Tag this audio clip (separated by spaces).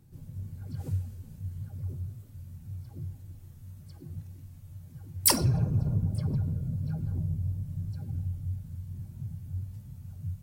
shooting electronic pistol shot war space aggression laser-sound shotgun space-wars gun army laser-shot laser weapon attack military fight star-wars space-invaders